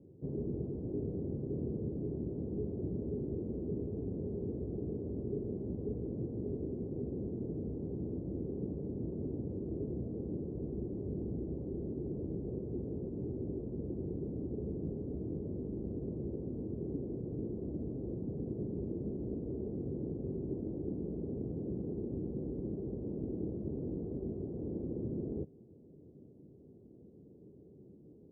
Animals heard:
Black-throated Green Warbler, Ovenbird, Red-eyed Vireo